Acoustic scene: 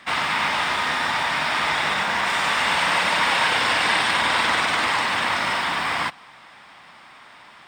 street